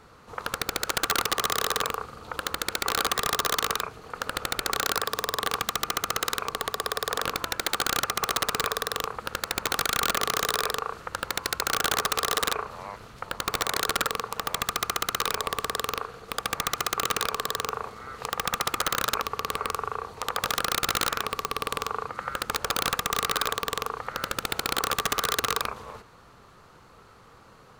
Night Time outside the students Residence at a Lake